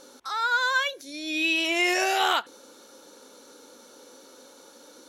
aw yeeeeeeeAH!
WARNING: might be loud
another vocalization of triumph over winning